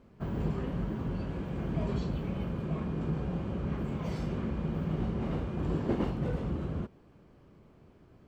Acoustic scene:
subway